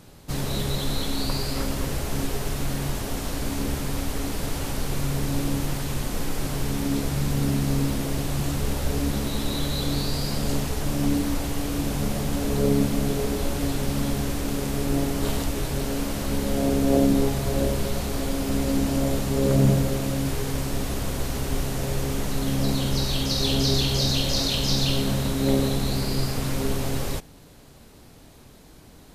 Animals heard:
Black-throated Blue Warbler, Ovenbird